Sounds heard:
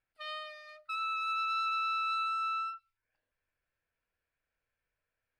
wind instrument and woodwind instrument, musical instrument, music